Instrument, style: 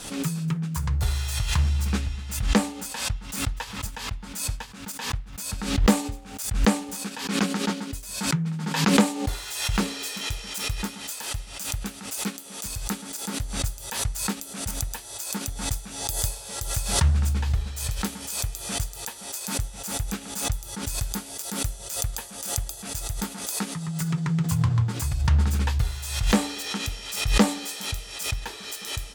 drum kit, jazz